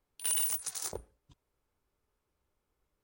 0031 Bottom Studs
Recordings of the Alexander Wang luxury handbag called the Rocco. Bottom studs
Alexander-Wang, Handbag, Hardware, Leather